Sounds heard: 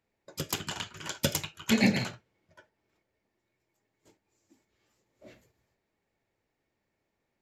keyboard typing